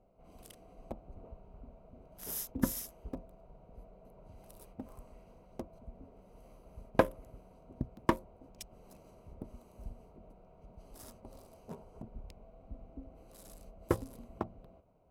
Someone searching one book in the library